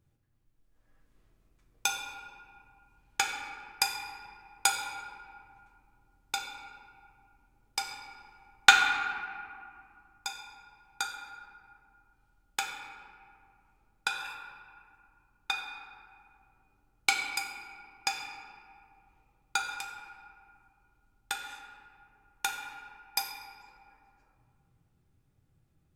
Fork on Plate
Fork or silverware scraping against a metal plate.
kitchen, hit, scrape, Fork, plate, silverware, cutlery, knife, dishes, spoon, glass, metal